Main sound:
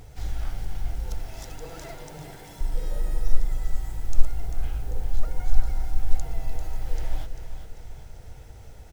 mosquito